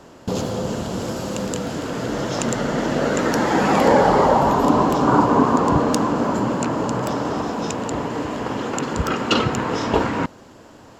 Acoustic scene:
street